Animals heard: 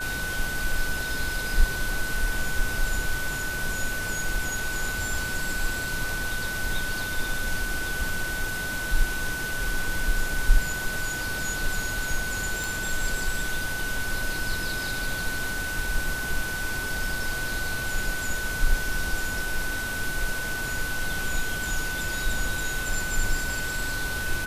Golden-crowned Kinglet, Mountain Chickadee, Red-breasted Nuthatch, Yellow-rumped Warbler